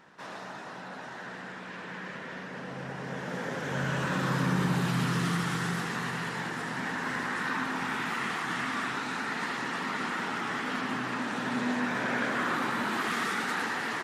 Road Noise 2
A busy highway in a city